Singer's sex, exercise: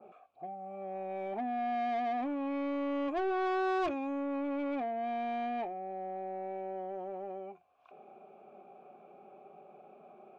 male, arpeggios